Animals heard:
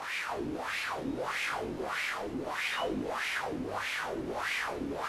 Hawaii Amakihi